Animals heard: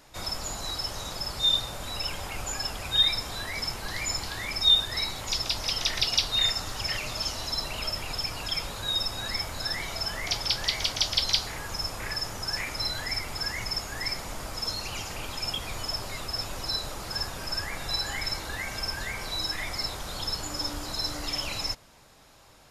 Gray-backed Camaroptera